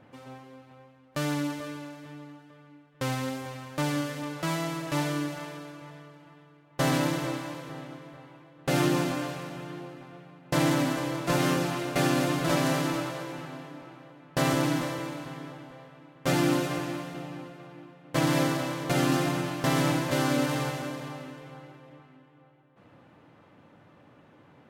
Synth Jingle I created in Soundtrap.